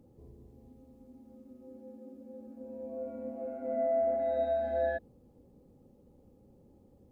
Ambient level / location night sound 5
Level sound, ambient.